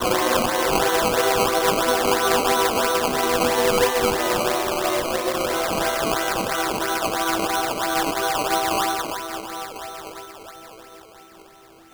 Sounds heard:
singing, musical instrument, human voice, music